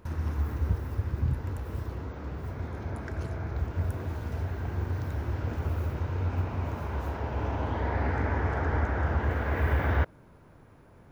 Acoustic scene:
street